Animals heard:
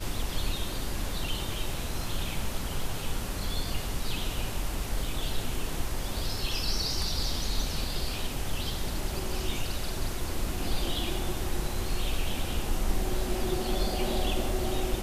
Black-throated Blue Warbler, Chestnut-sided Warbler, Eastern Wood pewee, Red-eyed Vireo